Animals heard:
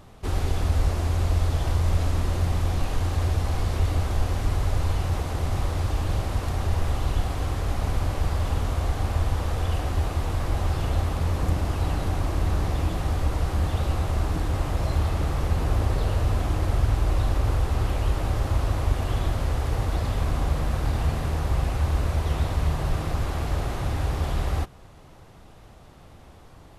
Red-eyed Vireo